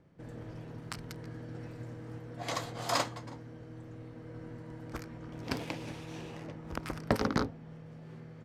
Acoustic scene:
kitchen